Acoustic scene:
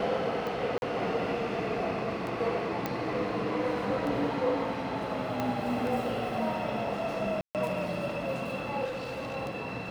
subway station